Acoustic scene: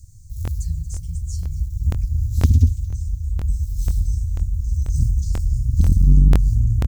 car